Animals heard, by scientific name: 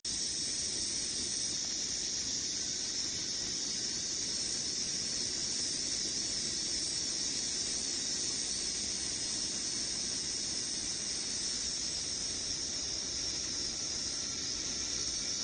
Thopha saccata